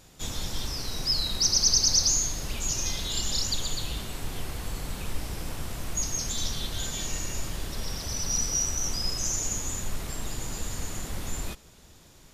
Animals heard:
Black-capped Chickadee, Black-throated Blue Warbler, Black-throated Green Warbler, Mourning Warbler, Wood Thrush